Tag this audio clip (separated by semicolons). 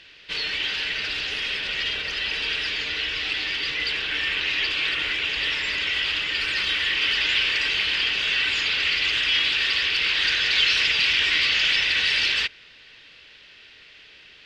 california; blackbirds; sherman-island